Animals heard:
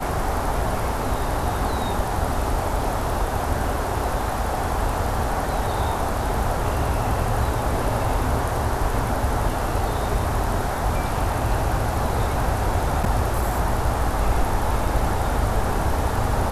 Red-winged Blackbird